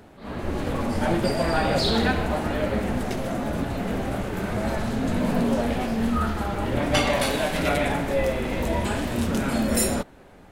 0222 Bar terrace 2
People in the terrace of a bar talking in Spanish. Birds. People walking.
20120324